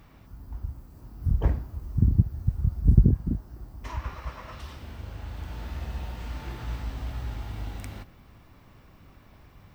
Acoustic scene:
residential area